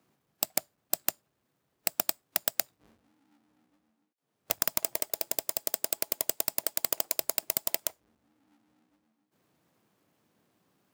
Mouse, variety of clicking
Different speeds of clicking the mouse button.
computer, mouse